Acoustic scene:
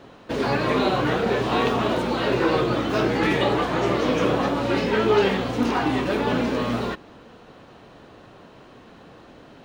crowded indoor